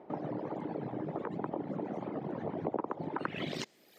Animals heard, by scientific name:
Eunemobius carolinus